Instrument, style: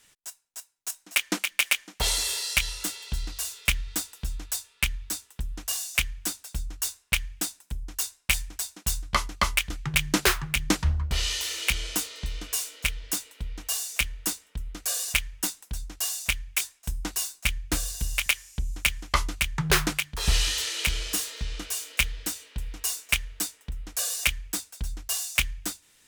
drum kit, soul